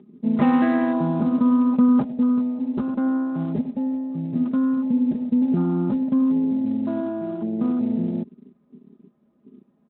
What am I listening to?
Dark Instrumental
A dark and somber melody played on an acoustic guitar with a slight reverb to create an expansive sound. Captures feelings of unease and mixed emotion.
Good for podcast intros or background music for storytelling or poetry.
Enjoy
acoustic-guitar, background-music, melody